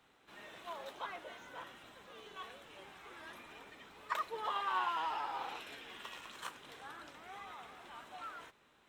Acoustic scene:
park